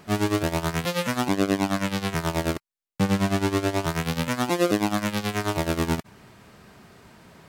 Dubstep synth to accompany bass wobble in this pack. Oscillates every beat at 140bpm.